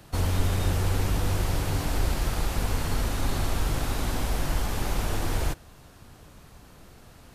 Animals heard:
Black-capped Chickadee